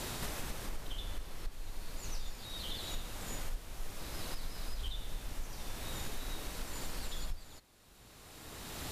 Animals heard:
Golden-crowned Kinglet, Mountain Chickadee, Western Tanager, Yellow-rumped Warbler